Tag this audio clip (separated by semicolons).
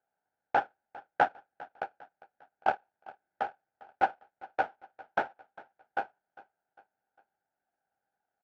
clinking; tink; glass; toast; shot-glass; clink; bottle